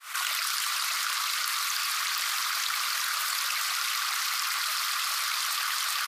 Waterfall Loop
Loopable recording of fast flowing water like waterfall. SOUNDS MUCH BETTER WHEN DOWNLOADED. Recorded with a 5th-gen iPod touch. Edited with Audacity. 0 licence
creek, field-recording, flow, geotagged, loop, purist, river, run, seamless, stream, water, waterfall